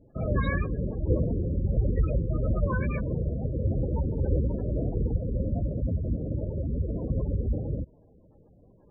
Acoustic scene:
residential area